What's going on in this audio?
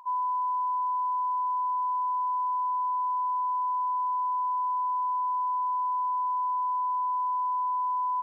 1kHz (1 minute)
One killer hurts. For a minute (or 60 seconds). For if someone is swearing A LOT or for a TV test pattern.
SMPTE colour bars- typical test pattern/testcard.
Well at least I finally got round HTML...
1kHz, beep, bleep, censor, censorship, explicit, foulmouthery, sine, swearing, testcard, test-pattern, tone, tv